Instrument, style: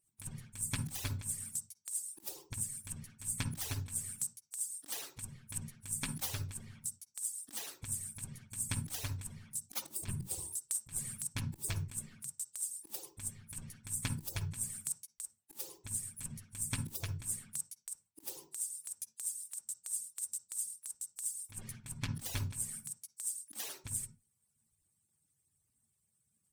drum kit, hiphop